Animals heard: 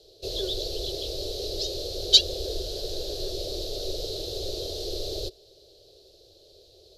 Erckel's Francolin, Hawaii Amakihi, House Finch